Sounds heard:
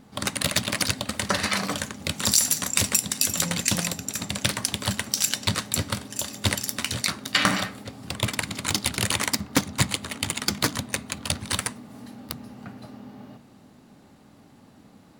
keyboard typing, keychain, phone ringing